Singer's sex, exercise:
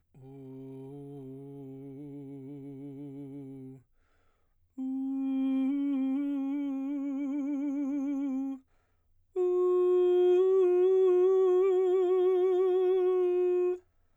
male, long tones